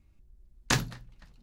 Sonido de una maleta al chocar contra el piso
Sound of a suitcase against the floor
suitcase, crash, maleta, choque, r, gido, collision, impacto, rigid